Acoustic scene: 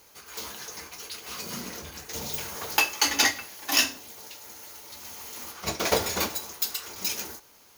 kitchen